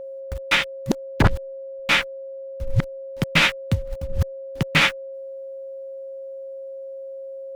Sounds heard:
scratching (performance technique), musical instrument, music